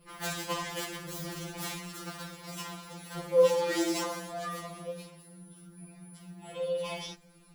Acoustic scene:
elevator